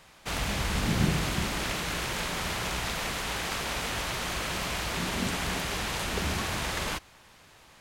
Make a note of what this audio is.
I was recording sounds of a summer storm from inside a garage with the garage doors open. As it happens, two very close lightning strikes hit trees across the street from me as I was recording. This file was recorded using 2 Rode NT2a microphones in XY configuration. A Sound Devices 744t recorder with high pass filter and limiter engaged. No processing was done to the recording.